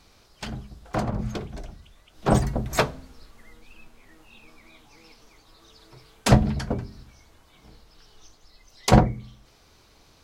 wood shutter inner door with antique handle lock open close shut hit frame rattle and handle turn squeaks end various on offmic ext terrasse perspective